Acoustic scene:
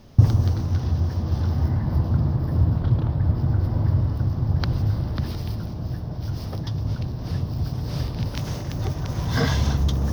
car